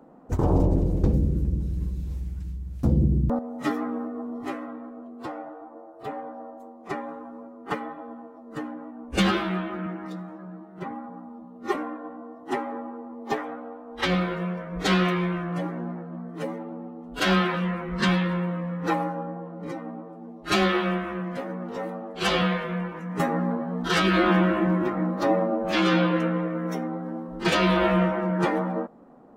ZZ11DRUM
Hi all, I'm here again. Being retired I have more to do than ever beflore. What you here is one of my miniaturized drums. Don't Believe this drum is only 400x35 millimeters? See that. My smallest drum is only one 1/10 of the one u download now. I had to invent all of my instrumentw, because I have to as I share my bedroom with so much stuff. Enjoy,